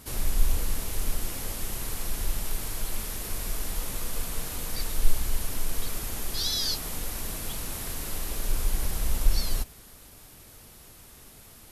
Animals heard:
Hawaii Amakihi